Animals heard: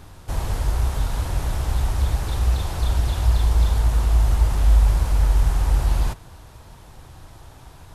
Ovenbird